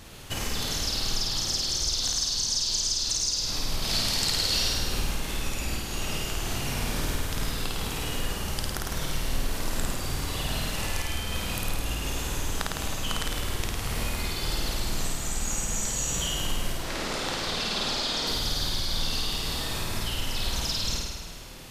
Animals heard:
American Robin, Black-and-white Warbler, Brown Creeper, Chestnut-sided Warbler, Ovenbird, Wood Thrush